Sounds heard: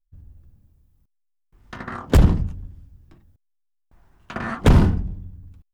truck, motor vehicle (road), vehicle